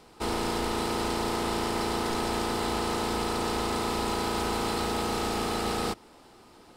MOVIE THEATER BEHIND CONCESSION 02
A roomtone of behind the concession stand near the CO2 tanks for the soda machines. Recorded with a Tascam DR-40